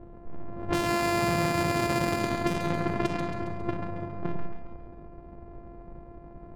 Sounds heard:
thunder, thunderstorm